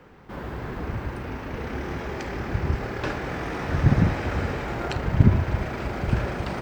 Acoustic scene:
residential area